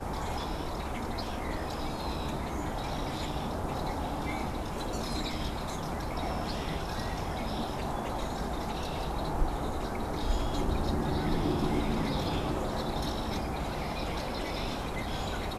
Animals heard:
Red-winged Blackbird